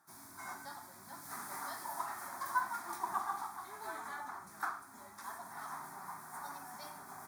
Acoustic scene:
restaurant